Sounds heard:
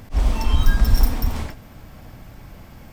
telephone, alarm